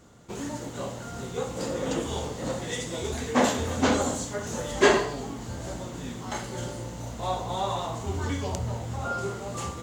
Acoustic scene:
cafe